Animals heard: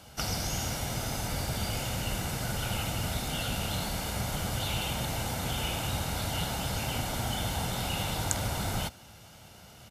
Black-throated Blue Warbler, Black-throated Green Warbler, Red-eyed Vireo